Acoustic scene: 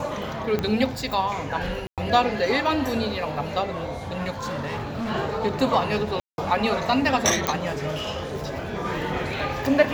crowded indoor